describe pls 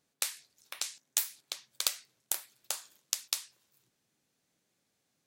popping bag
Popping plastic bag
aplastar, bag, ballon, bolsa, pl, plastic, pop, popping, stico